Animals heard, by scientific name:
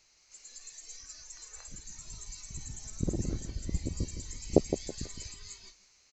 Tettigettalna argentata